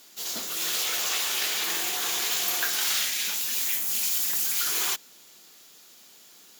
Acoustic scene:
restroom